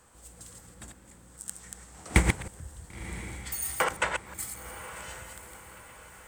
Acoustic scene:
kitchen